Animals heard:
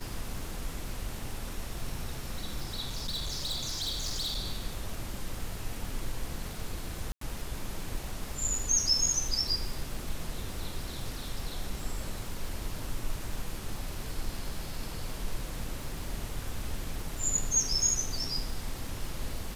Brown Creeper, Dark-eyed Junco, Ovenbird, Pine Warbler